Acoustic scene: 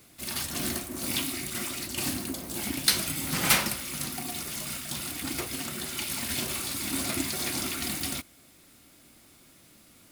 kitchen